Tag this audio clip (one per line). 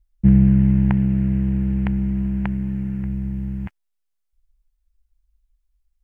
synth
303
tb
acid
one-shot